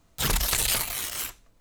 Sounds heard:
tearing